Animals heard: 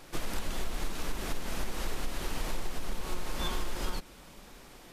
Red-eyed Vireo, Yellow-rumped Warbler